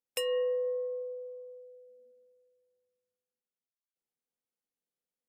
Glass Bowl 3
Large-sized Pyrex bowl struck once with a fingernail. Recorded with a 5th-gen iPod touch. Edited with Audacity.
bell, bowl, chime, ding, glass, ping, pyrex, ring, ringing, strike